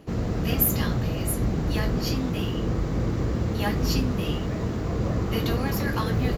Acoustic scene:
subway